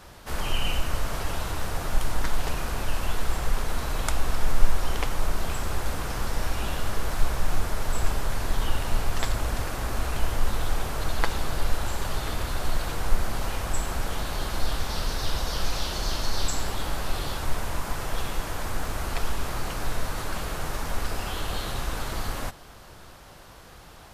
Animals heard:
Ovenbird, Red-eyed Vireo, Unknown Mammal